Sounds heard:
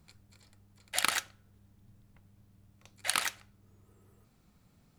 camera, mechanisms